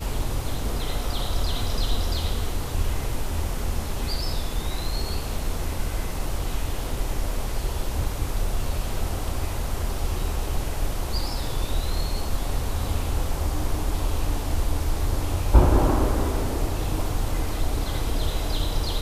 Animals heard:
Eastern Wood pewee, Ovenbird